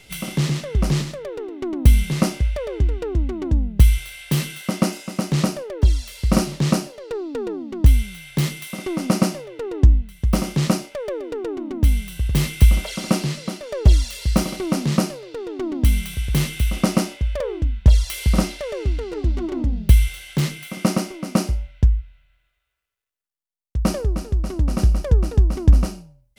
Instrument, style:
drum kit, rock